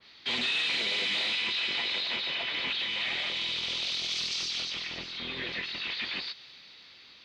Le Radio
While experimenting with Ableton's external effect support I plugged a Telecaster in to a home made fuzz factory clone and routed it through a Nord Modular and Moog Minitaur. Then the Telecaster started picking up French radio and this happened.